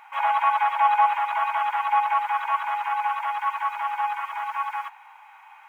ae synthStabEcho Corsica S klissle remix 80bpm
echo, klissle, remix